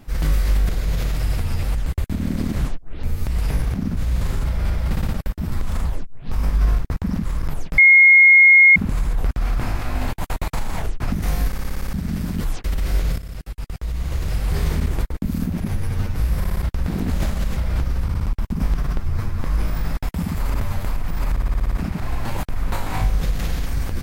tb field haight
One in of a set of ambient noises created with the Tweakbench Field VST plugin and the Illformed Glitch VST plugin. Loopable and suitable for background treatments.
Ambient, Field, Glitch, Illformed, Noise